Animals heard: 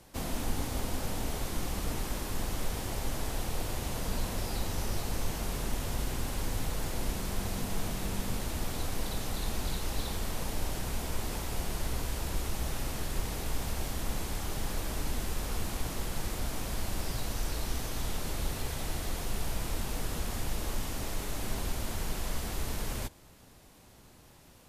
Black-throated Blue Warbler, Ovenbird